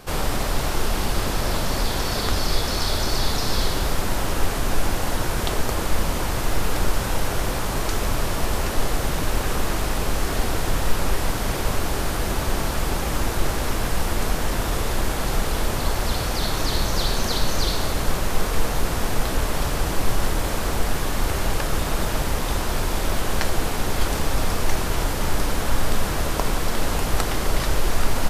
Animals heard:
Ovenbird